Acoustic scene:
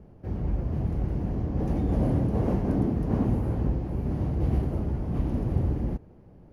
subway